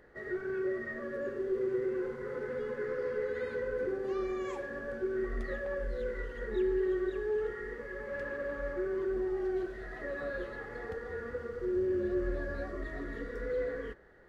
Mae Hong Son Park
I was awoken at 6am by this noise/music coming from the local park. There was some kind of fitness event going on that lasted til about midday, looping this over and over.
Thailand, Field-recording, Travel